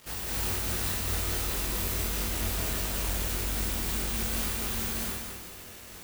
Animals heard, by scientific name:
Parnassiana tymphrestos